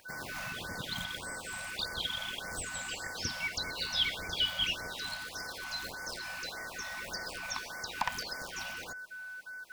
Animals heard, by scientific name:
Chorthippus brunneus